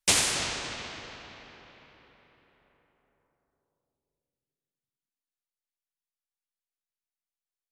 Impulse response of a 1986 Alesis Microverb on the Small 6 setting.